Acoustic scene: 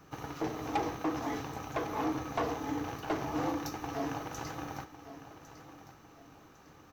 kitchen